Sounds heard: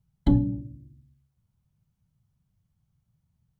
bowed string instrument, musical instrument, music